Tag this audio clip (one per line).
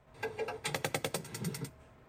effect
freaky
sound
soundeffect
this
What